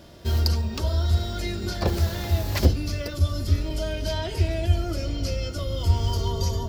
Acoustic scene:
car